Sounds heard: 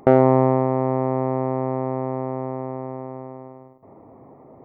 keyboard (musical), musical instrument, music